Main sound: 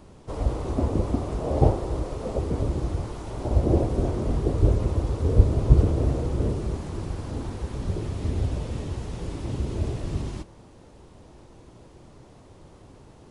thunder